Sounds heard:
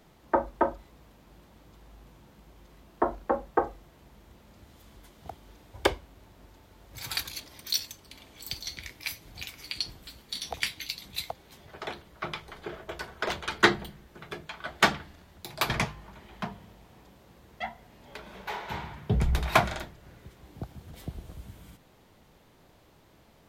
door open close, footsteps, keychain, light switch